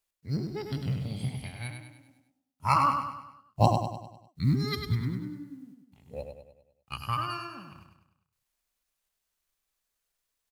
Crazy Man Noises 2
A man peeking out of a hole in the ground. Talk to him, hm?
vocal, male, strange, voice, man, crazy, funny, rpg